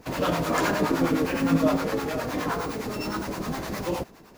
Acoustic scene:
crowded indoor